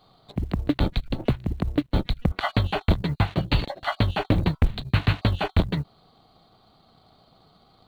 11309 Raw-Glitch-Bank-HF
loop, noise